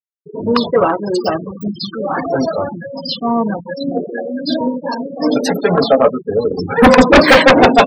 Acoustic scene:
restaurant